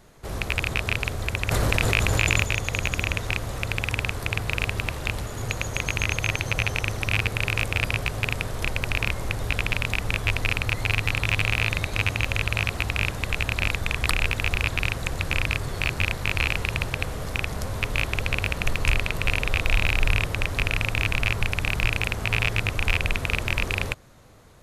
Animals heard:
Downy Woodpecker, Northern Cardinal